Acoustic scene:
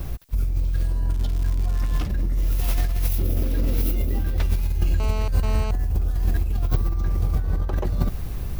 car